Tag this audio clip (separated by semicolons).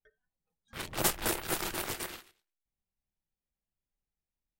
Hit; Monedas